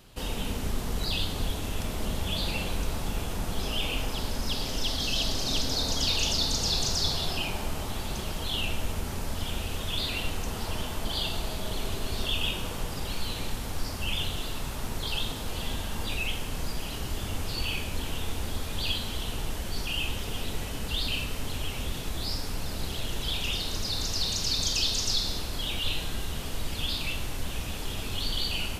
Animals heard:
Eastern Wood pewee, Ovenbird, Red-eyed Vireo